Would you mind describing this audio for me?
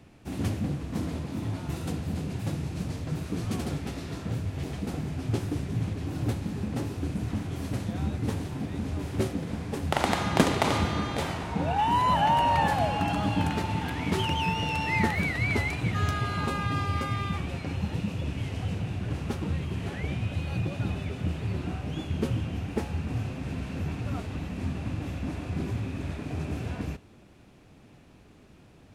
batucada cercana
trompetas
canto por el león
1..2..3.. educación! educación!